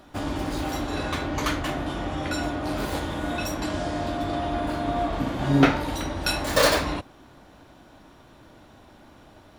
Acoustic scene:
restaurant